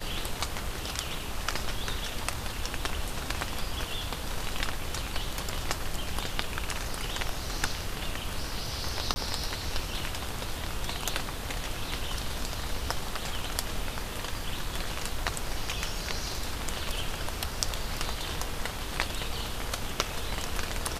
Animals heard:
Chestnut-sided Warbler, Red-eyed Vireo